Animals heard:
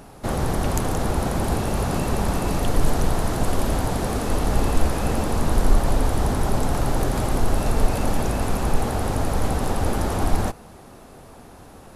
Tufted Titmouse